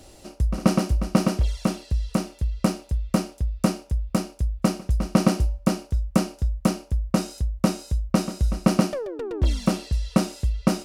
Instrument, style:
drum kit, rock